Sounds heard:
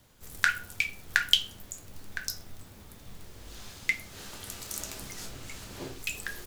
bathtub (filling or washing), domestic sounds and home sounds